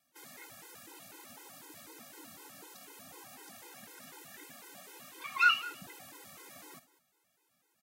A stereo field-recording of male and female Tawny owls (Strix aluco) hooting and screeching. Recorded at subzero temperature during the spring 2010. Zoom H2 front on-board mics.